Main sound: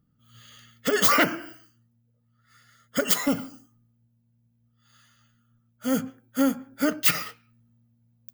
sneeze